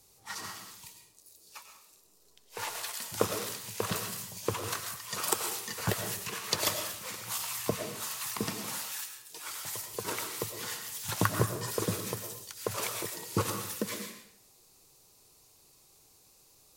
Kneading dough in metal pot
Performed foley recording of a person kneading or mashing corn dough in a metal pot.
Sennheiser 416 into Neve Portico, Reaper.
masa, maiz, amasando, table, pot, metal, olla, foley, hands, recording, knead, kneading, dough